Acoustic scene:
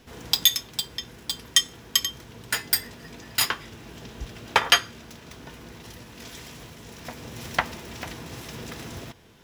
kitchen